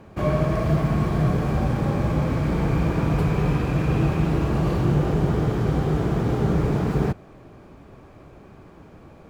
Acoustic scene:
subway